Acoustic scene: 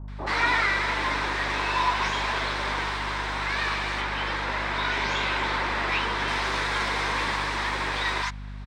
park